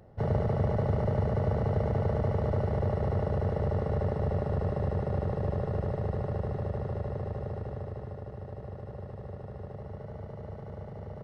Electronic Engine Idle 1
A second collection of various pitches of electronic engines, created using envelopes in an Ableton Wavetable instrument.
car, motorcycle, electronic, truck, engine, motor, idle